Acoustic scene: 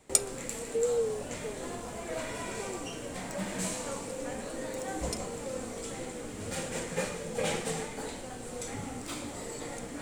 restaurant